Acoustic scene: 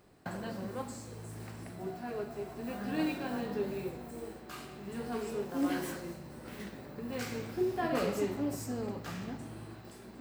cafe